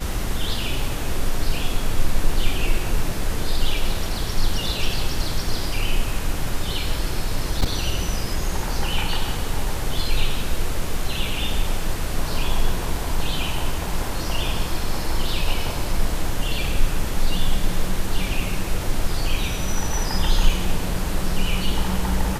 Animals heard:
Black-throated Green Warbler, Ovenbird, Pine Warbler, Red-eyed Vireo, Yellow-bellied Sapsucker